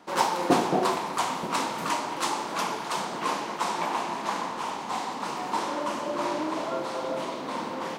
20151207 two.horse.carriages
Two horse drawn carriages passing from left to right, distant street noise in background. Soundman OKM into PCM M10 recorder
binaural, city, field-recording, horse, south-Spain